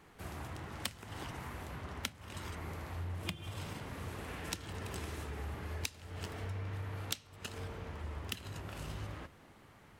date: 2010, 21th Feb.
time: 03:00 PM
place: via Buonriposo (Palermo, Italy)
description: Sound recorded in a house on one side overlooking a fairly busy street and on the other side overlooking a huge garden. This is the sound of a hoe who plows the ground.